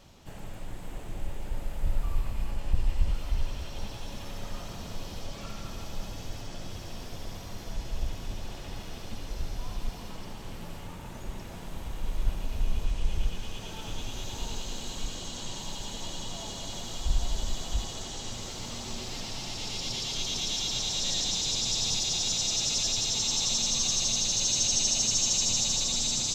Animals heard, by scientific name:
Neotibicen tibicen